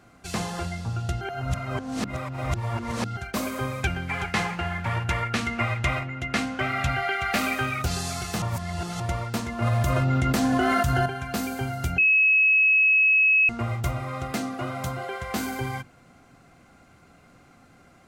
Loop EndlessCorridor 04
A music loop to be used in storydriven and reflective games with puzzle and philosophical elements.
Philosophical, Puzzle, Thoughtful, game, gamedev, gamedeveloping, gaming, indiedev, indiegamedev, loop, music, videogames